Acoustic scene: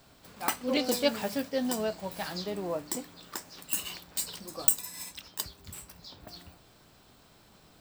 restaurant